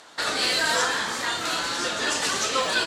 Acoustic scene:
crowded indoor